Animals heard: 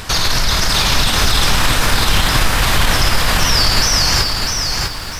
Blackburnian Warbler, Louisiana Waterthrush, Ovenbird, Red-eyed Vireo